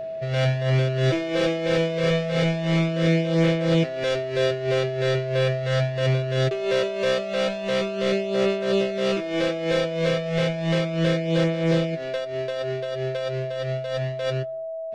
Electric ORGAN IMPROV fast 01
I played a little improv session on a midi keyboard, and recorded it in FL studio.
studio, organ, improvised, FL, synth